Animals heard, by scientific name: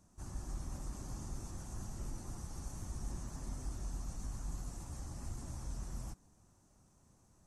Neotibicen linnei